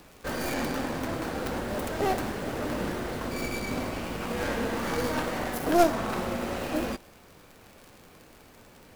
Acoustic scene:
subway station